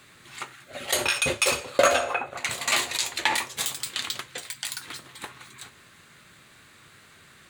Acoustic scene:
kitchen